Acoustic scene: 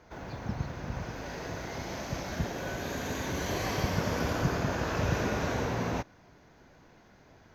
street